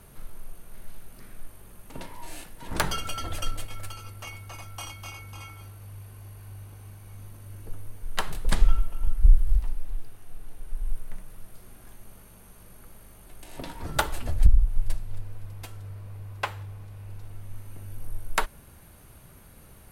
Fridge Open Door
Fridge Door: various speeds of opening a Fridge door and closing
refridgerator, open, fridge, box, doors, opening